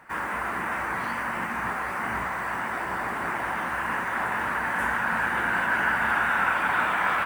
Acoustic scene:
street